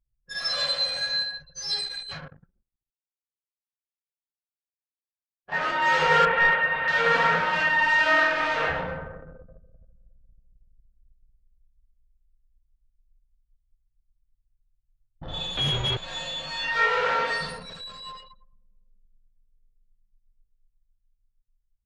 scratching metal 02
An empty, resonant metal box, treated by various objects.
dungeon, industry, horror-fx